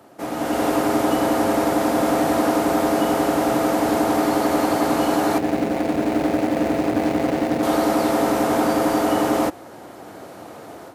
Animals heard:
American Robin, Common Yellowthroat